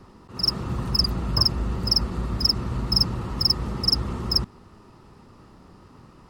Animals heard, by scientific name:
Acheta domesticus